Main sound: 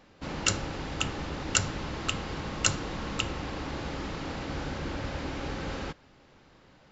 valve